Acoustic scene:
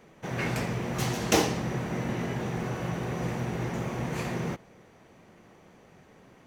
cafe